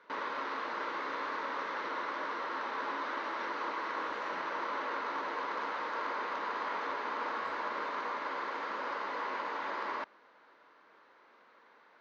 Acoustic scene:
street